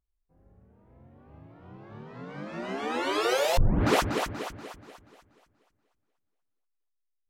Fador - in out
In-Out, Halled, Fade, Delay, Loop, Synth